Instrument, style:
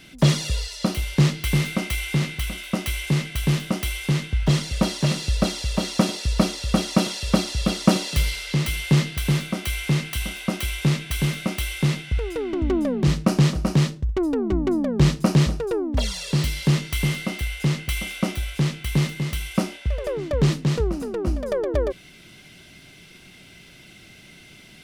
drum kit, afrocuban